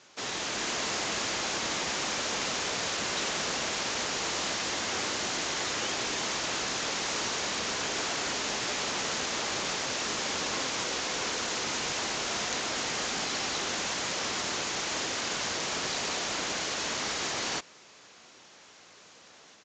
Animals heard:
Hawaii Amakihi